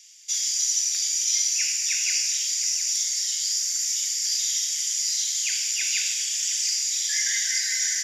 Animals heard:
Buff-breasted Wren, Buff-throated Woodcreeper, Ruddy Quail-Dove